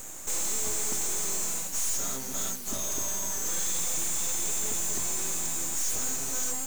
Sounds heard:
human voice